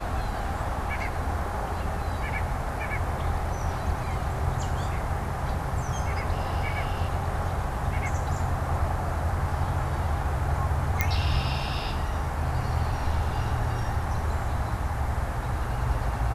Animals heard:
Blue Jay, Gray Catbird, Red-winged Blackbird, White-breasted Nuthatch